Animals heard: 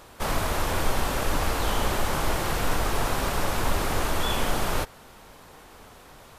Blue-headed Vireo